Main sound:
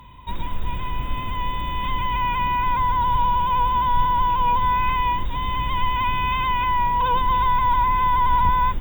mosquito